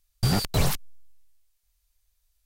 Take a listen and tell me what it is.
a speaking educational toy run through a homemade bit-crushing and pith-shifting effects box. VERY lo-fi (because I like that sort of thing)